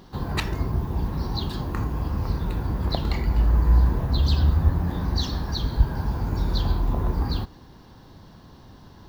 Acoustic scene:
park